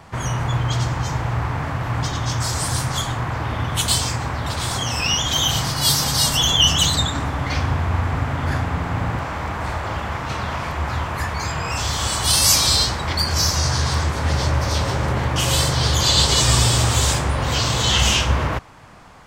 A group of Dusky Langur Monkeys chasing each other around their exhibit and squeaking. Recorded with a Zoom H2.
monkey, field-recording, playing, primates, zoo, squeak, langur